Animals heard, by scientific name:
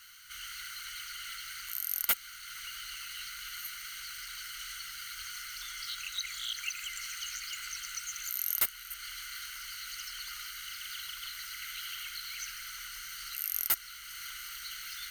Poecilimon obesus